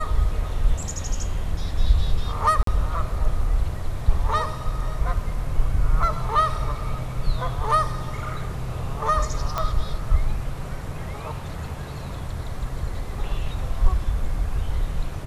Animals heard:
Black-capped Chickadee, Canada Goose, Northern Cardinal, Red-bellied Woodpecker, Red-winged Blackbird